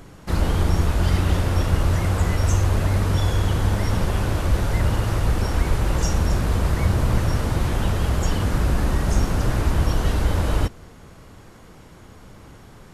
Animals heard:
Rufous-capped Warbler